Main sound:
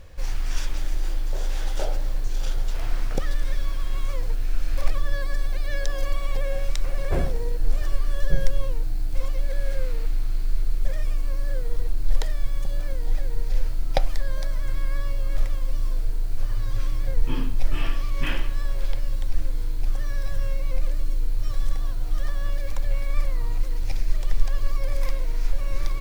mosquito